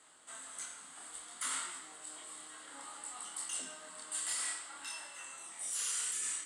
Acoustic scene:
cafe